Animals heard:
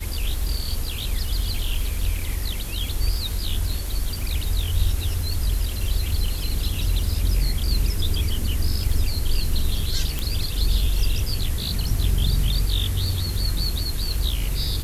Eurasian Skylark, Hawaii Amakihi